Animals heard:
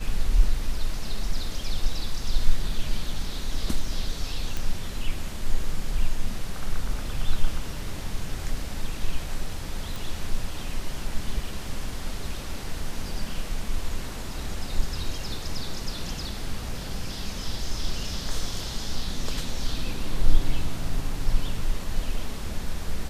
Black-and-white Warbler, Ovenbird, Red-eyed Vireo